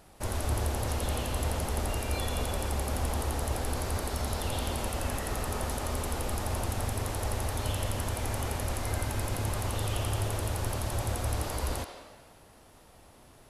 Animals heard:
Red-eyed Vireo, Wood Thrush